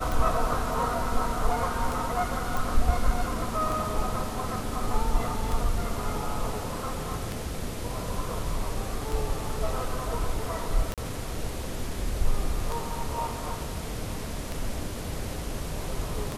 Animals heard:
Canada Goose